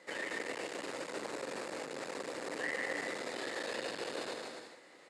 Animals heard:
Veery